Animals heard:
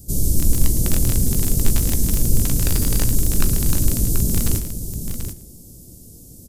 Black-throated Green Warbler